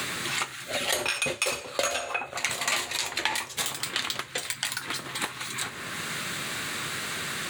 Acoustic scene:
kitchen